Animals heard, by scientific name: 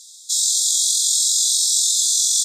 Neotibicen lyricen